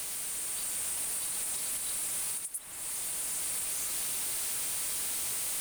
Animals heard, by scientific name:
Pholidoptera fallax